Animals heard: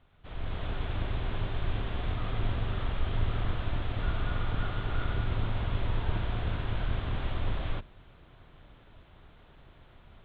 American Crow